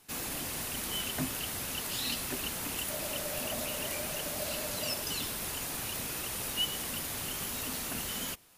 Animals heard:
Yellow-breasted Apalis